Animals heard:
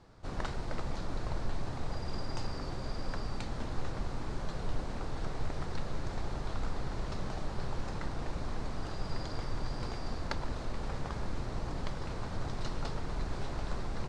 Dark-eyed Junco